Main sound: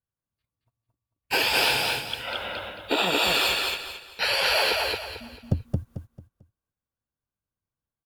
sniff